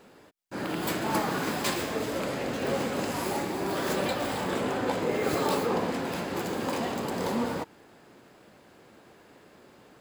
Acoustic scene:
crowded indoor